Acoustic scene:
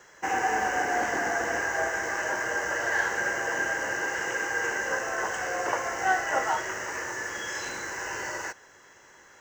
subway